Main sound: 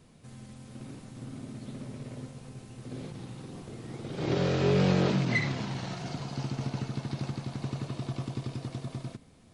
motorcycle